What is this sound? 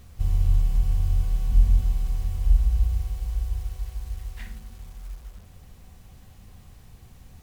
boom crash
A piezo element taped on to chicken mesh. I hit and scraped the mesh with a drum stick.
dungeon, clang, metal